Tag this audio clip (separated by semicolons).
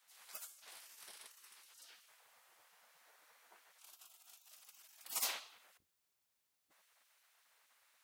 Close; Door; Metal; Open